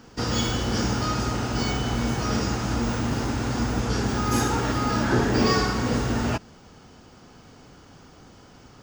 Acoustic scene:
cafe